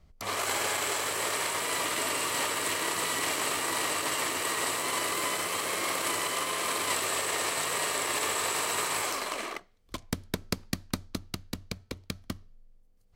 STE-009 coffee mill
electric coffee mill for making espresso. recording with zoom h2. no postproduction.
espresso, hands, mill, coffee, poking, motor